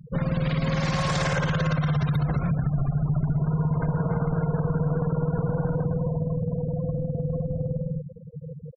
scooters pass by slow and medium speed